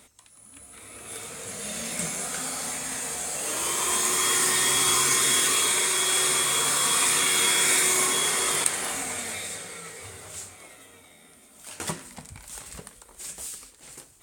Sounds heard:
footsteps, vacuum cleaner